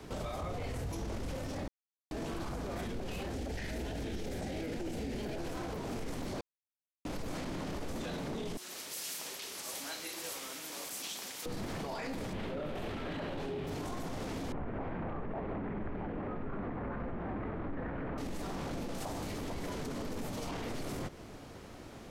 Karlsplatz 4b Passage
Recording from "Karlsplatz" in vienna.
field-recording, karlsplatz, people, underground, vienna